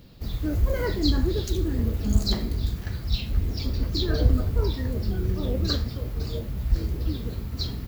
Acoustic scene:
park